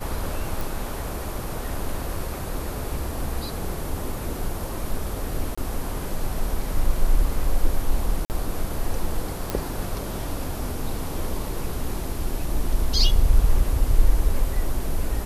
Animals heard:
Hawaii Amakihi